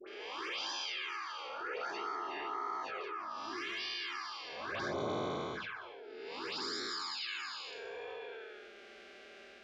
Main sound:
sigh